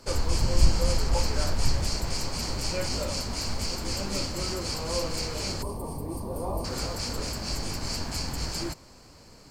Crickets+chatter Split
Crickets, a couple of men chattering in croatian in the background. Recorded from a balcony at around 11 pm in june, 2018 - in Split, Croatia
nature, night, summer, crickets, insects